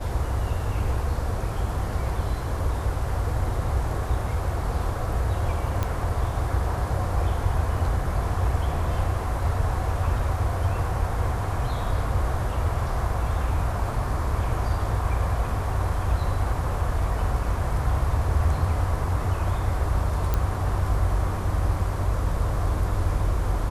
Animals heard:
Gray Catbird